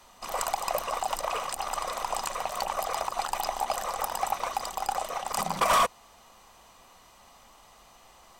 The process of a Keurig
coffee, keurig, Pour, off